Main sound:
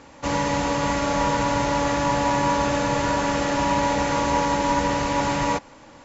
fan